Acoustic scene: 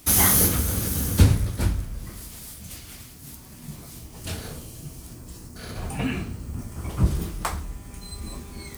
subway